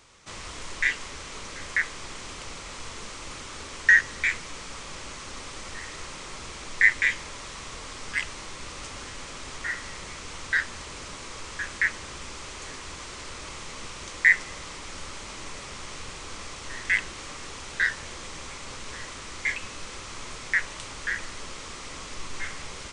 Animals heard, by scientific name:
Boana bischoffi